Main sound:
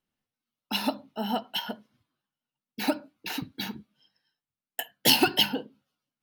cough